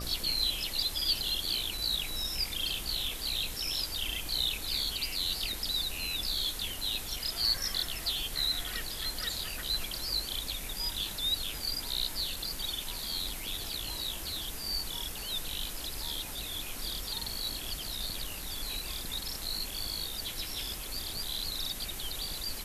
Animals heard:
Erckel's Francolin, Eurasian Skylark